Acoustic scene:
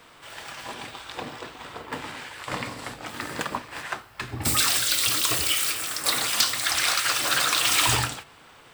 kitchen